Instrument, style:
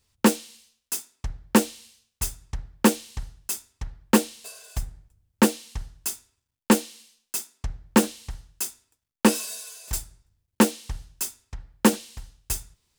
drum kit, rock